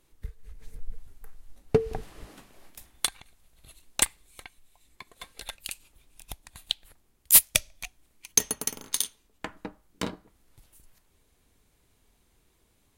Beer Opening
Opening a beer bottle
beer, beer-opener, bottle, bottle-cap, bottle-opener